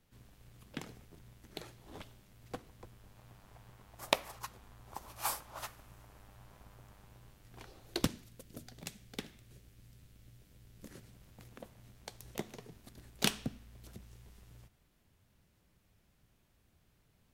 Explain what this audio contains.
Me opening and closing the B1 microphone case and adding a signature snap close at the end for all your small case opening and closing needs.
open, case, snap, microhone, latch